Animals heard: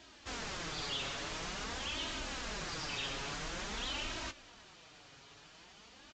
Red-eyed Vireo